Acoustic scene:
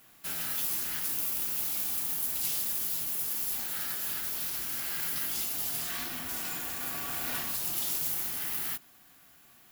restroom